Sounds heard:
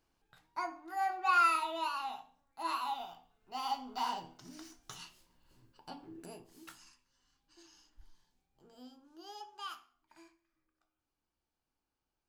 speech, human voice